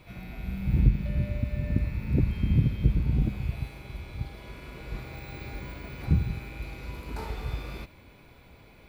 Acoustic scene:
residential area